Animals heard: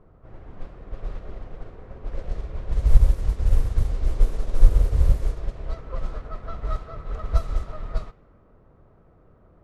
Canada Goose